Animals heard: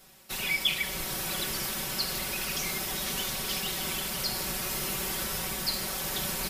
Mariqua Sunbird